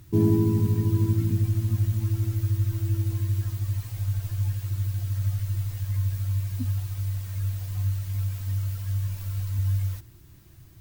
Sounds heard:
guitar, plucked string instrument, musical instrument, music